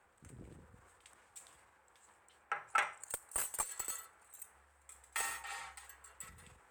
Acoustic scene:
kitchen